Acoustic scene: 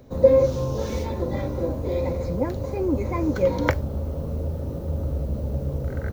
car